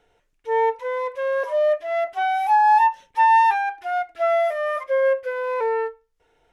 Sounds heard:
wind instrument and woodwind instrument, musical instrument, music